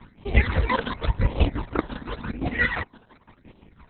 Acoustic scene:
park